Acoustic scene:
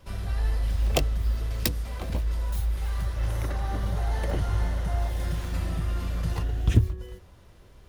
car